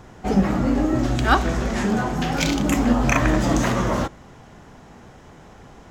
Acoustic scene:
crowded indoor